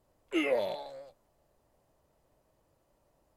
Male Death 04
Recorded by mouth
scream, dying, man, voice, human, vocal